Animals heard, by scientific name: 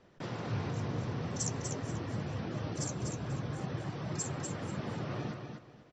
Eupholidoptera schmidti